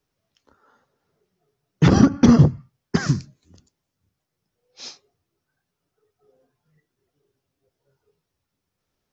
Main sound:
cough